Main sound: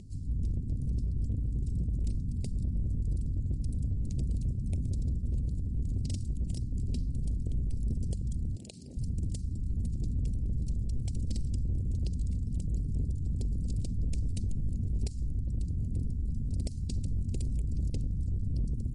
fire